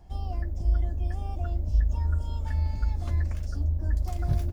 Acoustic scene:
car